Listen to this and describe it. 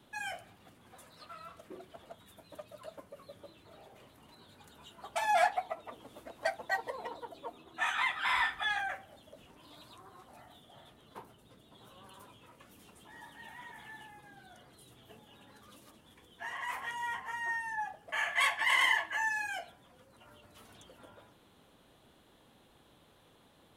grnaja de gallos. grange of roosters.
granja, gallos, hen, roosters, gallina, grange, chinkens